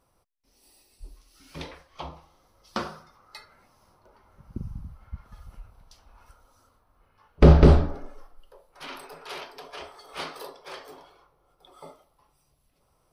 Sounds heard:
door open close, footsteps, keychain